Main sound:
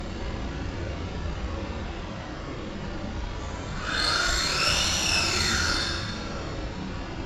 slide rail